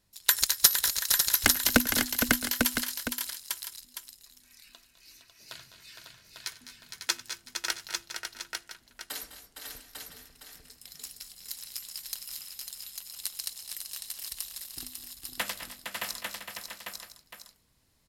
Here are the sounds recorded from various objects.